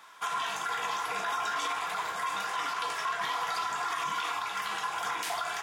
tub drain emptying